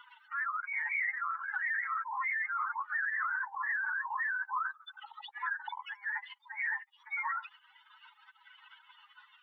An early morning recording from the banks of the Rhine river in Eglisau Switzerland.
Biophonic invasion of the Marsh frog (Pelophylax ridibundus) that is taking over the area.
Croaking frogs
Birds singing
Swans landing and taking flight
fish jumping
Busy early wildlife down on the river